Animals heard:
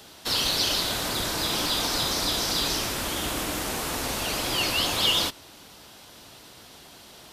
Chestnut-sided Warbler, Eastern Wood pewee, Mourning Warbler, Ovenbird, Red-eyed Vireo, Scarlet Tanager